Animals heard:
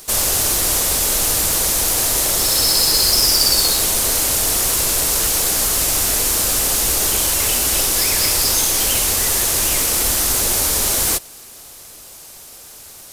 Black-headed Grosbeak, Hermit Warbler, Orange-crowned Warbler